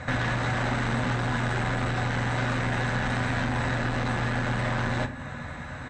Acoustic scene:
elevator